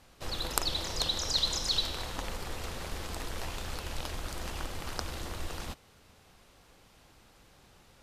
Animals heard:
Ovenbird